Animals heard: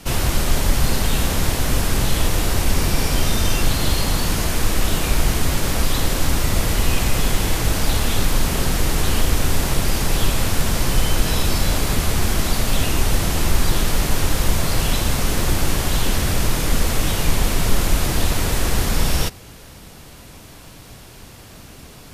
Black-throated Green Warbler, Hermit Thrush, Red-eyed Vireo